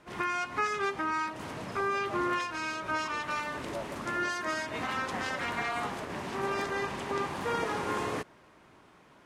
20100927.madrid.gran.via
street ambiance at the Gran Via of Madrid, a street musician plays a well-known piece at the trumpet, with an overhelming traffic noise in background. Olympus LS10, internal mics